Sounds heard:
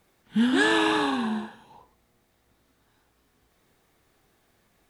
gasp, breathing, respiratory sounds